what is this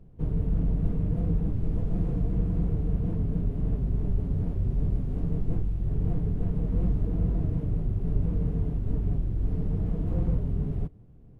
One was capture when I was travvel by the ship across Black Sea. It was a wind passing through my door. Listen to it and realized that everyone Need It! So - take it )